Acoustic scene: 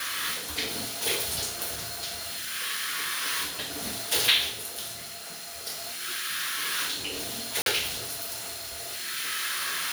restroom